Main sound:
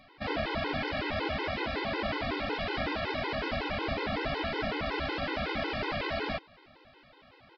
fan